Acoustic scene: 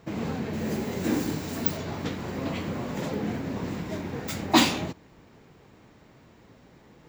subway station